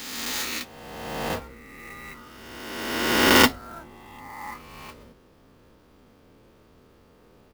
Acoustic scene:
kitchen